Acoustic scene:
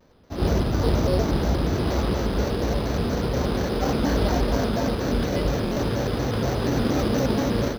subway station